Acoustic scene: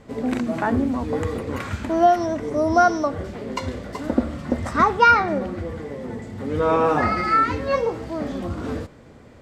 restaurant